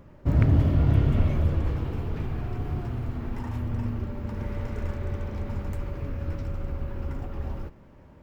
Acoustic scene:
bus